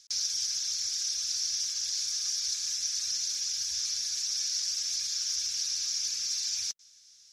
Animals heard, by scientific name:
Thopha saccata